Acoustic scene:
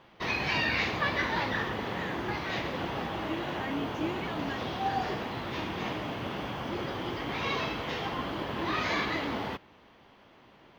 residential area